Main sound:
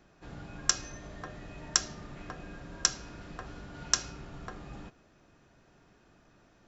valve